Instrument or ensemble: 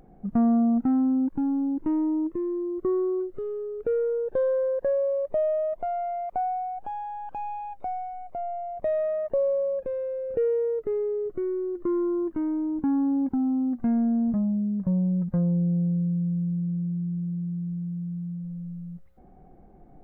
electric guitar